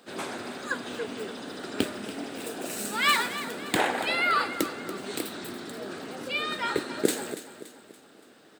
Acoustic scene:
park